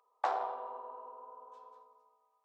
Metal Soft Impulse
Custom made metal percussion gentle beater recroded with high end preamps and contact mic
beater, close, hit, metal, metallic, percussion, soft